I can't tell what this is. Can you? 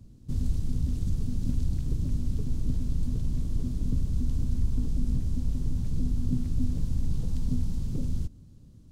I used this sound in a play for which I was doing sound design. It's meant to sound like a forest at night with a tribal village not far. It's the setting for a wolf hunting.
forest, village